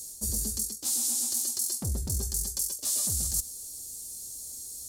120 Metallic Beat 04
4 bar Glitch/IDM drum loop. 120 BPM.
120-BPM, Beat, Drums, Electronica, Glitch, IDM, Loop